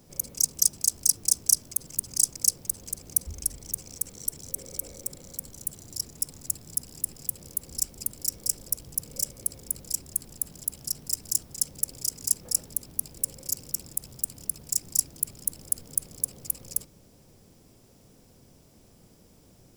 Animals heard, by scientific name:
Gryllus bimaculatus